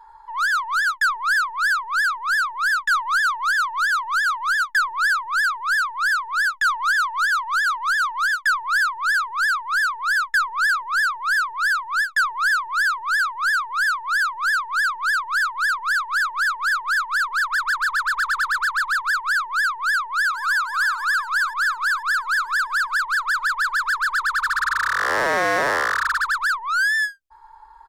Moog LFO Siren
Synthesized police siren imitation made with Moog Little Phatty Stage 2 synth.
FX, LFO, Moog, Police, SFX, Siren, Synthesizer